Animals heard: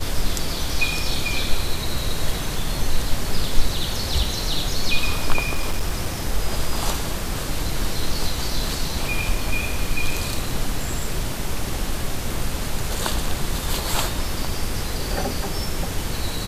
Blue Jay, Ovenbird, Winter Wren